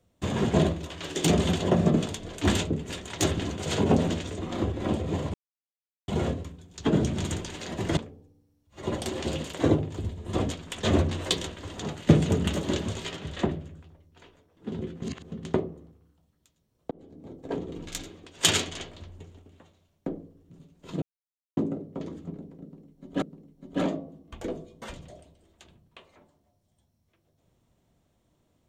Contact mic recording on a large metal storage case. Rubbing a small, bumpy ball on the surface.